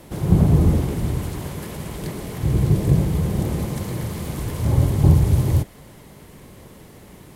Lightning hitting a tree from about 200 meters away. Recorded with a Zoom H2n in front of an open window.
rain, Thunder, weather